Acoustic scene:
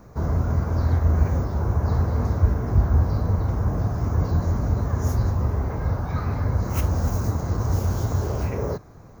park